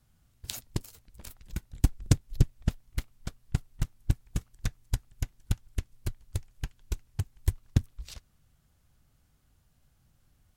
masking tape.11
pulling a masking tape strip taut